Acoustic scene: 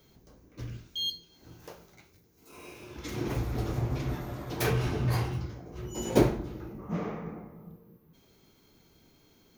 elevator